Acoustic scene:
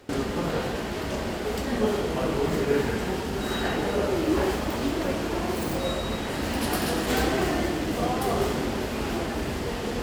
crowded indoor